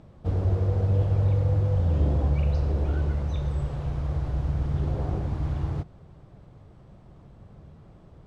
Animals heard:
Gray Catbird